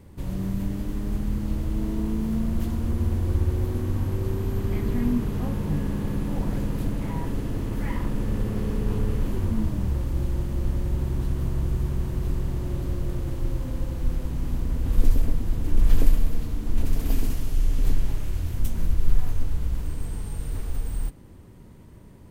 Binaural recording on a Pittsburgh bus through Oakland.